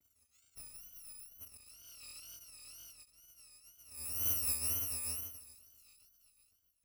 Girl singing mantra song next to the kitchen
girl, H1, song, Zoom, voice, mantra, human